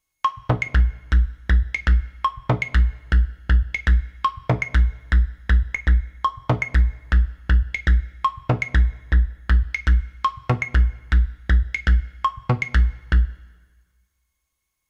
Some recordings using my modular synth (with Mungo W0 in the core)
Analog, Modular, Mongo, Synth, W0